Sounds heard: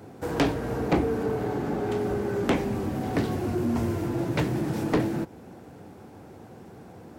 footsteps